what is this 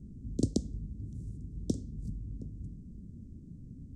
A recording of a person cracks g their fingers. This sound can be used for numerous things such as, rise crispies or a chair making noise.